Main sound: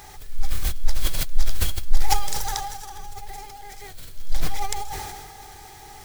mosquito